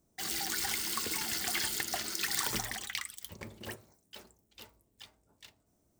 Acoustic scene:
kitchen